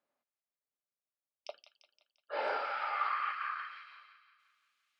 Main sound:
sigh